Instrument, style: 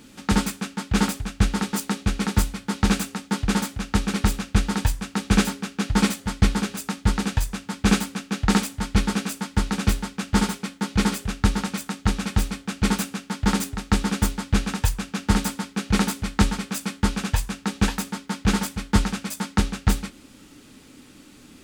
drum kit, latin